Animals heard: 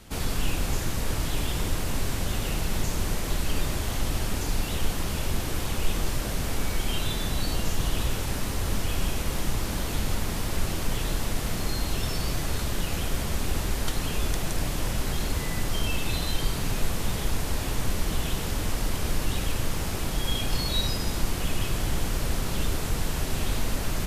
Hermit Thrush, Red-eyed Vireo